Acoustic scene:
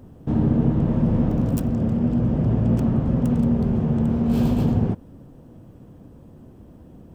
bus